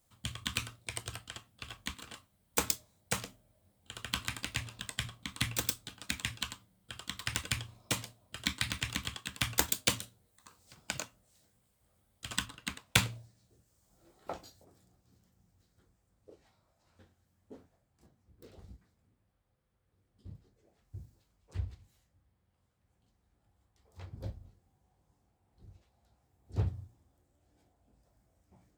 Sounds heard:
footsteps, keyboard typing, wardrobe drawer open close